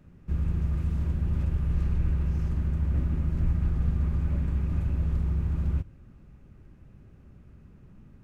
Thailand passenger train 1st class cabin roomtone train moving lower bunk